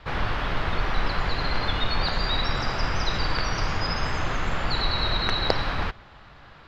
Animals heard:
Winter Wren